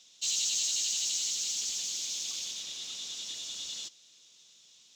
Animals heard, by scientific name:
Neotibicen tibicen